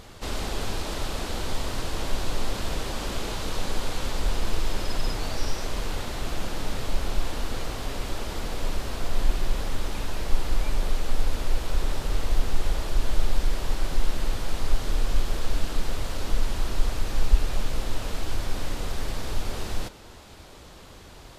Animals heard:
Black-throated Green Warbler